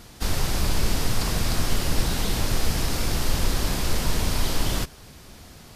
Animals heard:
Red-eyed Vireo